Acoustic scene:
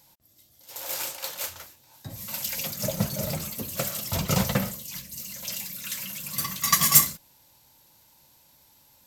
kitchen